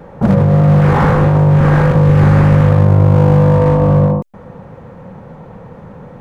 Tech Horn
A blaring horn made up of lots of synthetic sounds layered over the top of one another.